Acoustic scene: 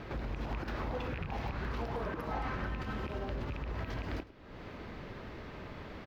subway station